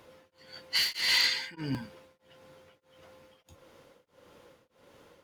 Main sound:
sigh